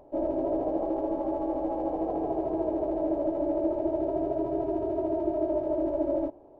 Sirens of Amygdala
A strange wind blows through the city and the sound of distant sirens drifts in the air- part of my Strange and Sci-fi pack which aims to provide sounds for use as backgrounds to music, film, animation, or even games.
ambience, atmosphere, city, dark, electronic, music, processed, rhythmic, sci-fi, siren, space, strange, synth